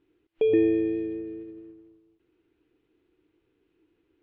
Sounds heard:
telephone, alarm